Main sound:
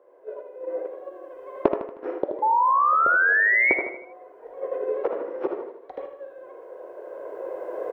mosquito